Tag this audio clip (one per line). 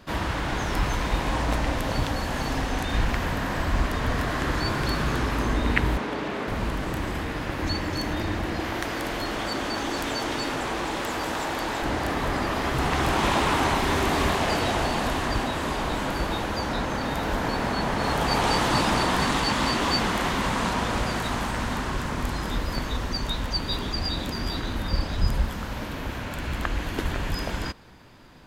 ambience
atmo
general-noise
ambiance
traffic
munich
city
field-recording
atmosphere
noise
town
walking
street
ambient
background
tram
car
people
cars
soundscape